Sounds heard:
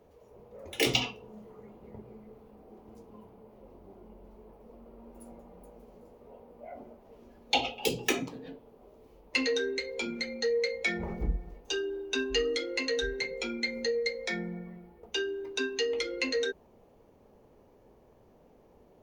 bell ringing, wardrobe drawer open close